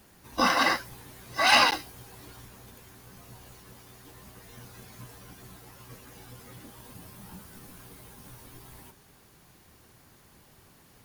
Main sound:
sniff